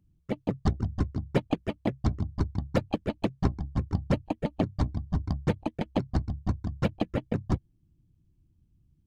16 Bar Guitar Strum at 88bpm
(use PO-12 018)